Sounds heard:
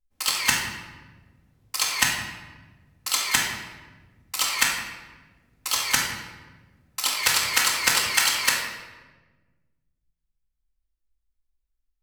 camera, mechanisms